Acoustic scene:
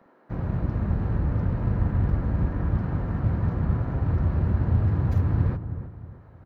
car